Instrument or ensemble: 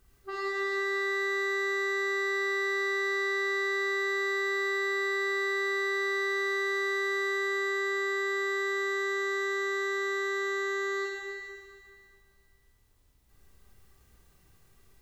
accordion